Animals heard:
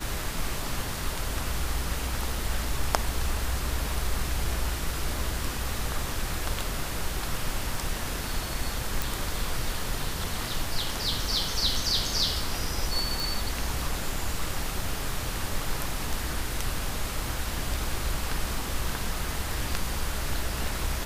Black-throated Green Warbler, Ovenbird